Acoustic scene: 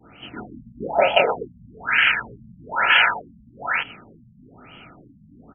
restroom